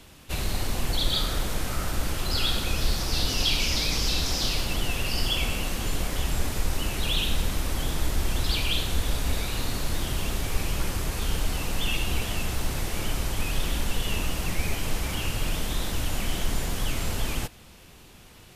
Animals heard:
Black-throated Blue Warbler, Ovenbird, Red-eyed Vireo, Scarlet Tanager